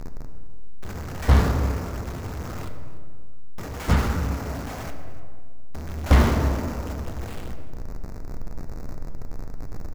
door wood front apartment ext enclosed courtyard slam nearby echo various
front, apartment, wood, courtyard, slam, door, ext